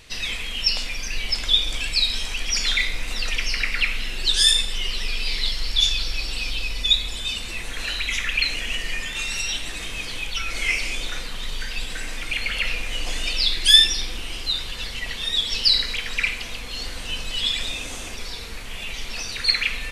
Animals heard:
Apapane, Hawaii Amakihi, Iiwi, Omao